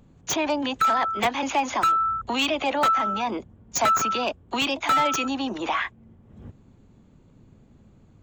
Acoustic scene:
car